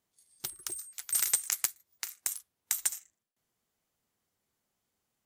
Coins - Money 02
Pop some tissue and a woolly hat in a bowl, pop that in the sound booth next to the mic and let your coins drop. Then edit that baby - cut out the gaps that are too far apart until the impacts of the coins land at the time you want.
coin, Coins, drop, hit, Money, pop